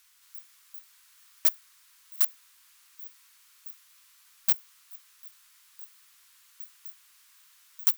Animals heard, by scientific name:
Poecilimon zimmeri